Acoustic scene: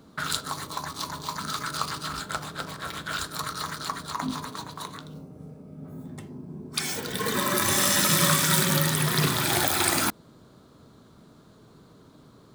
restroom